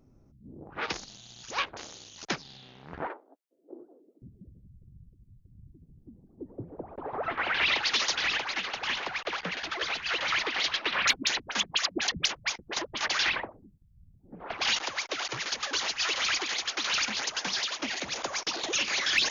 big bug bent
circuit, bug, bending